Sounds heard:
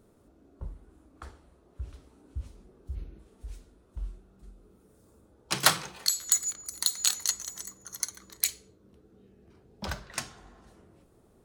door open close, footsteps, keychain